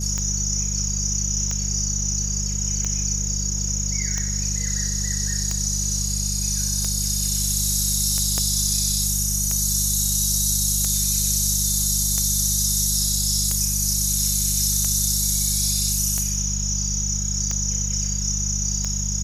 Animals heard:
Black-faced Antthrush, Buff-breasted Wren, Buff-throated Woodcreeper, Gray-fronted Dove, Striped Woodcreeper